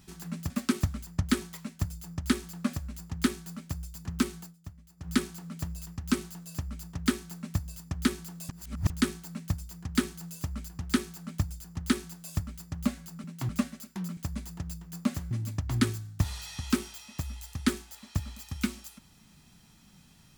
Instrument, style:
drum kit, rock